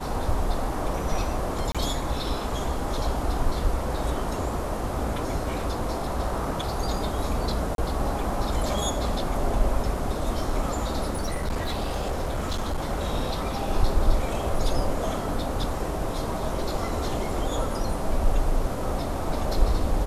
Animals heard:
Common Grackle, unidentified bird